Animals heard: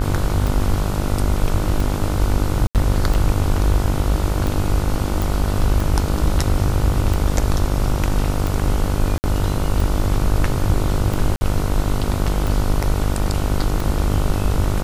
Hermit Thrush